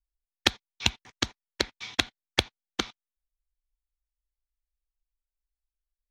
This sound could be some shambling animal like a penguin. Enjoy.
toddle, paddle, wauchle